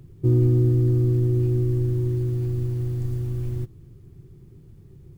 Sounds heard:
acoustic guitar, guitar, plucked string instrument, musical instrument, music